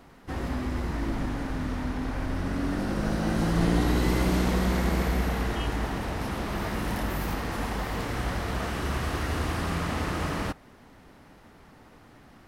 bus stop
evening, busy-street, transportation, bus-stop, car, city, urban